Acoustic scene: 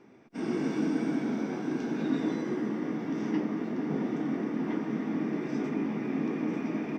subway